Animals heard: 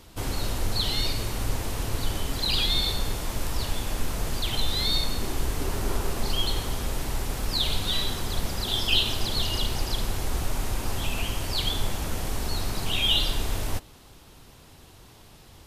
Blue-headed Vireo, Hermit Thrush, Ovenbird, Red-eyed Vireo